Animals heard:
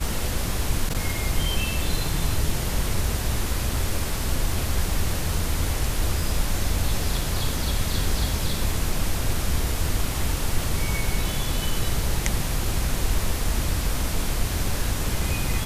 Hermit Thrush, Ovenbird